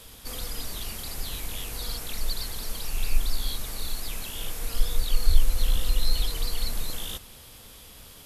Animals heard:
Eurasian Skylark